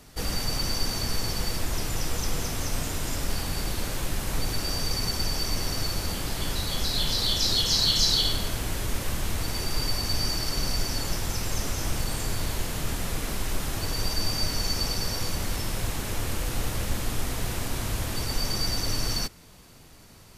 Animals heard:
Black-throated Green Warbler, Blackburnian Warbler, Dark-eyed Junco, Ovenbird